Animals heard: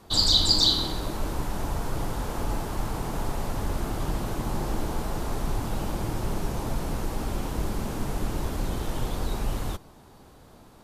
Ovenbird, Purple Finch